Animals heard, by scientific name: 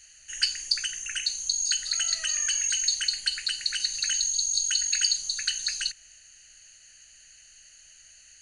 Dendropsophus nanus, Leptodactylus podicipinus, Physalaemus albonotatus